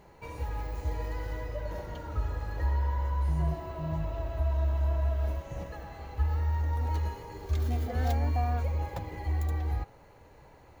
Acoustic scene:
car